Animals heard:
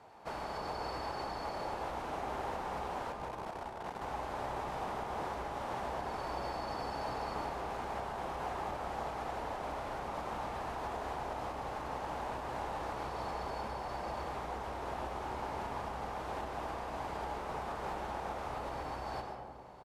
Dark-eyed Junco